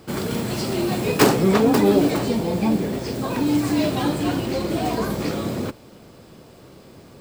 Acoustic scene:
crowded indoor